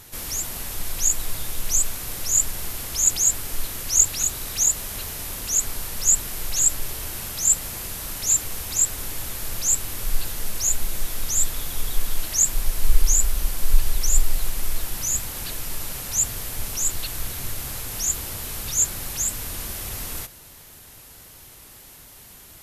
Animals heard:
Gray-crowned Rosy-Finch, Rock Wren, White-crowned Sparrow